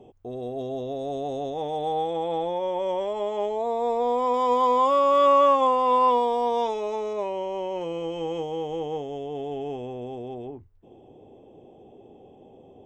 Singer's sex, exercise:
male, scales